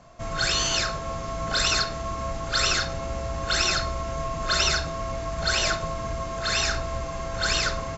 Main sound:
slide rail